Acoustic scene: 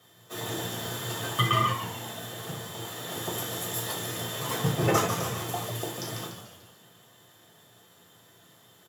kitchen